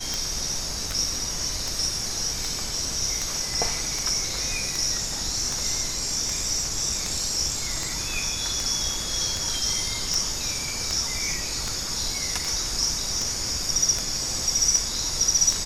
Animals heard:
Amazonian Grosbeak, Black-faced Antthrush, Thrush-like Wren, White-necked Thrush